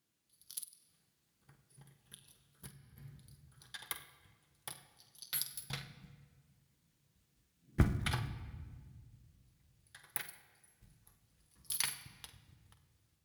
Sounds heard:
door open close, keychain